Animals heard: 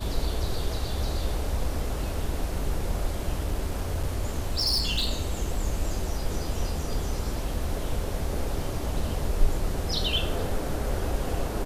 Black-and-white Warbler, Nashville Warbler, Ovenbird, Red-eyed Vireo